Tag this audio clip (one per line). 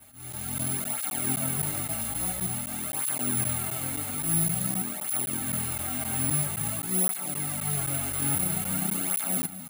acid
bass
club
dance
dub-step
electro
electronic
house
loop
rave
saw
synth
techno
trance
wave